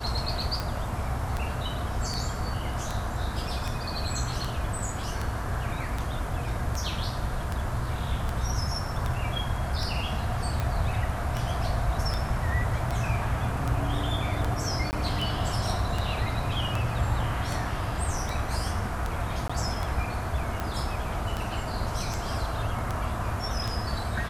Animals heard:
Gray Catbird, Red-winged Blackbird